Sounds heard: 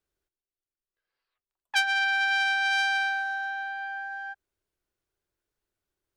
trumpet, brass instrument, musical instrument, music